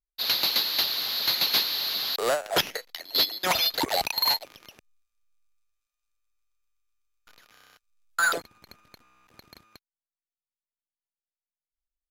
My circuit bent speak and spell run through the live cut plug-in. Tons of possibilities here to cut it up for one shots are use bigger pieces for loops.